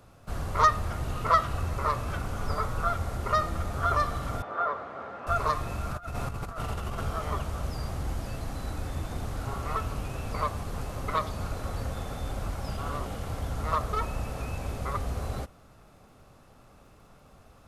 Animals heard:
Black-capped Chickadee, Canada Goose, Tufted Titmouse